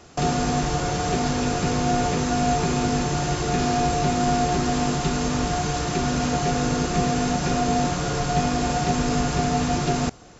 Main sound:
slide rail